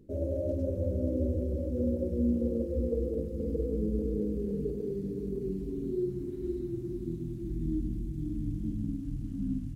Well, what has the gaga found (yaaawn...a small sketch that will start your curiosity. I was just passing my bedroom window, when I heard a noise from somewhere. I went back to the window just to find my dogs yelloing and hide under my bed.I felt myy hair rise. I switched off the room light and stood still . : fumbled for the leve4r to open the window when there came flash that enlighted the whole town and a roaring, like from one hundred liners. Reminded of a beeswarm. There was nothing to see. The thundering moved to the southwest and I thoght they would disappear, but suddenly the nouise returned indicating sort of recognishing. seconds later there was silent again, i returned to my bedroom on shaking legs. The dogs did not came out, so I asked them to move so that I could join to them.
Azarea52, Fantasy, future, God, invasion, profesi, scifi, space